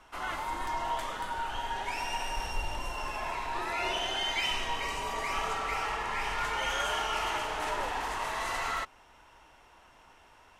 RDJ-tunel-new year
Walking through tunnel between Botafogo and Copacabana, Rio de Janeiro, Brazilia in the evening of 2014/12/31. Recorded with DIY binaural sunglasses and Nagra Ares-P.
ambience, new-years-eve